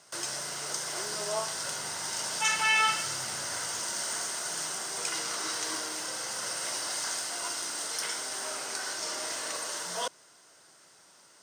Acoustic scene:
restaurant